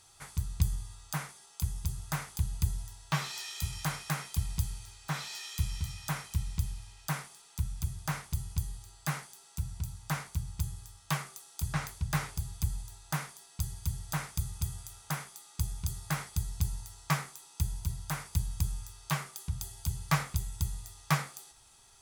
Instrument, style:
drum kit, rock